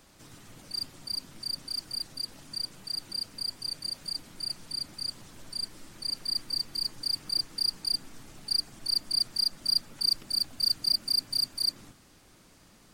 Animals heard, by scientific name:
Gryllus campestris